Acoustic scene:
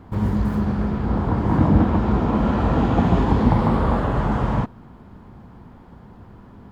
residential area